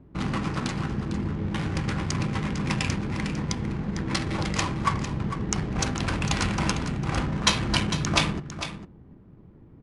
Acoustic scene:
restroom